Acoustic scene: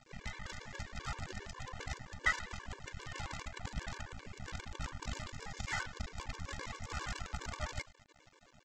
crowded indoor